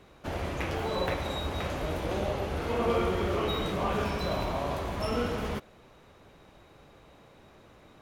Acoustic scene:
subway station